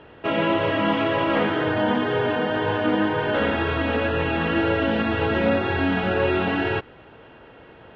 Kazoo synth loop 001 wet 120 bpm
synthetyzer, bpm, kazoo, synth, loop, 120bpm, 120